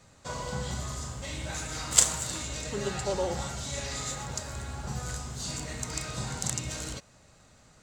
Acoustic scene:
restaurant